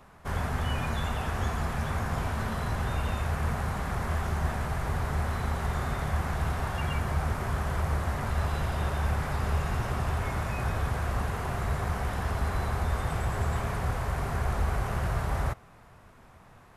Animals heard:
Wood Thrush